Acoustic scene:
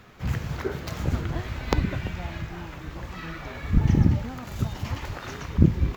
park